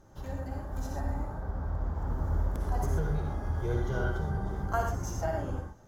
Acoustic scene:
car